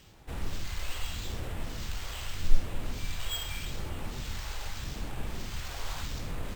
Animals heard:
Hermit Thrush, Red-eyed Vireo